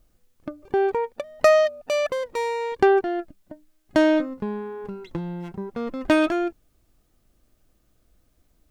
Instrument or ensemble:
acoustic guitar